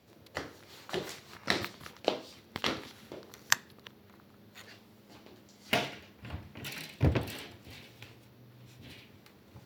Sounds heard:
footsteps, wardrobe drawer open close